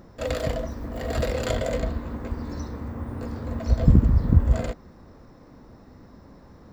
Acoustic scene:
residential area